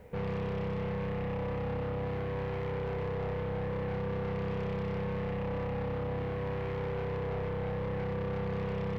A deep ambient drone created with Nord Modular synth.
sound-design, hum, deep, ambient, peaceful, digital, pad, synth, swell, nord, drone, low